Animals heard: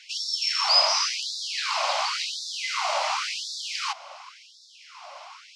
Black-throated Green Warbler, Blue Jay, Ovenbird